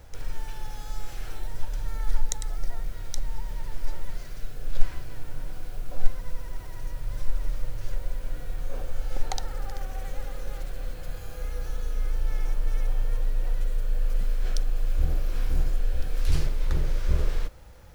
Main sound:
mosquito